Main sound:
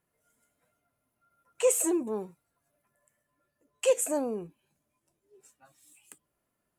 sneeze